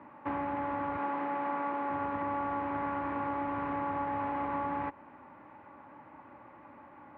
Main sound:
fan